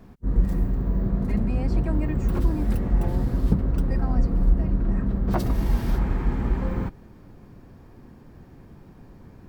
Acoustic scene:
car